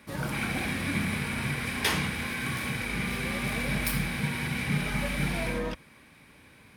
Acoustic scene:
cafe